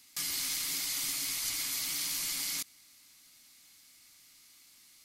Bathtub Filling
Bathtub
Sounds Will Be Done Boys
Filling, Fill, Bath